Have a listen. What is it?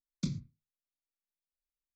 ⇢ GREAT Tom Real Top
Real Tom. Processed in Lmms by applying effects.